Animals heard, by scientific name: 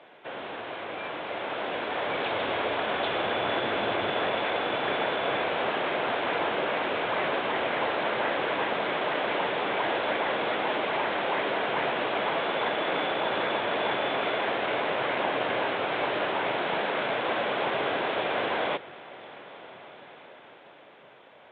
Adenomera marmorata